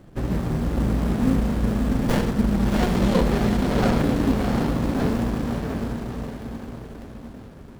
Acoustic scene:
cafe